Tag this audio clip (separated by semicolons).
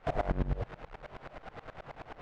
hardstyle; bass; kick